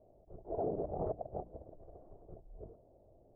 foil being crumbled
MTC500-M002-s13foil, awayrewind, crumblereverseswoosh